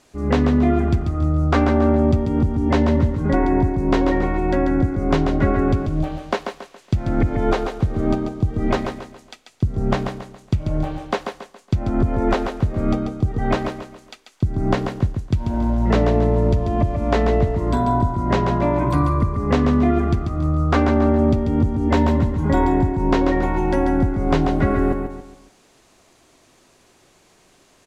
Lo-fi Music Guitar (Short version)
Track: 57/100
Genre: Lo-Fi
Been busy for a while because of my exams, now I'm back on track.
short, background, beat, synth, rhodes, guitar